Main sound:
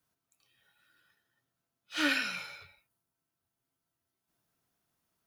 sigh